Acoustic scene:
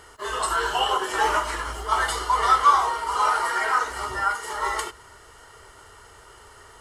crowded indoor